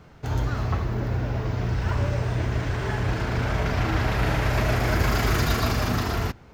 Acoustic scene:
residential area